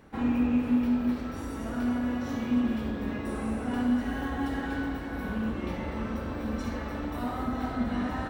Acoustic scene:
subway station